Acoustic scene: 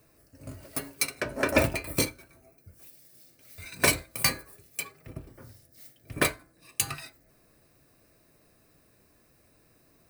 kitchen